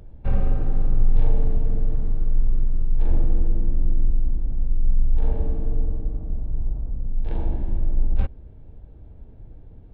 Village Evil Bell Project
A little theme track as a part of my "Themes" projects, this time silent Hill/Resident Evil inspired.
Ambient, Atmosphere, doom, evil, fear, horror, nightmare, orchestra, rising, Scary, sinister, Spooky, thriller, Video-Game, Violent